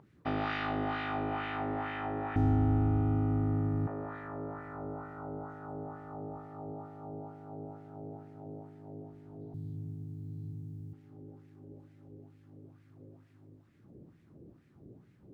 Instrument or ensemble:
harpsichord